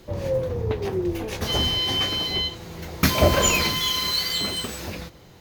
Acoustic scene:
bus